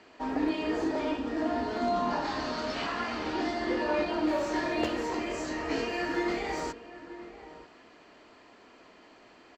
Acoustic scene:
crowded indoor